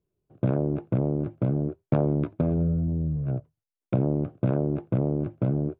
Bass loops 079 long loop 120 bpm
onlybass, bass, hop, percs, 120bpm, dance, 120, drums, rhythm, groove, loops, bpm, drum, hip, drum-loop, loop, beat, funky, groovy